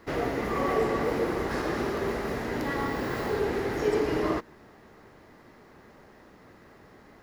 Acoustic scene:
subway station